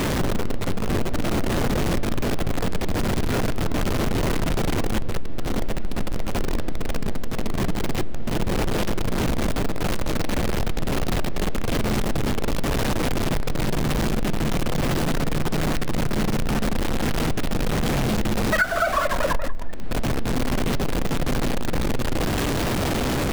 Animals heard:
Wild Turkey